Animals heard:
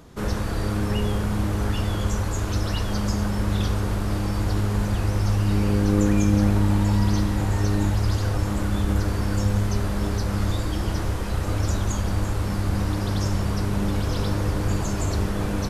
Cabanis's Wren, Melodious Blackbird, Rufous-capped Warbler